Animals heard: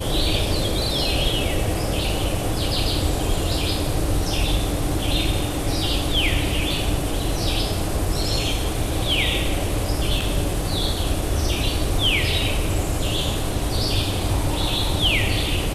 Red-eyed Vireo, Veery